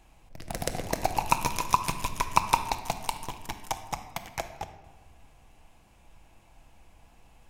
Bottle Vowels
Made by shaking a pill bottle and opening and closing the top to modulate the "hallow" sound.
bottle, hallow, plastic, shaker